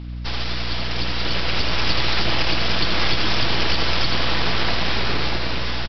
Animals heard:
Yellow-breasted Apalis